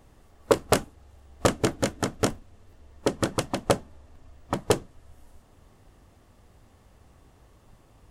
Various speeds of knocking on wood.
crash, Knocking, smack, wood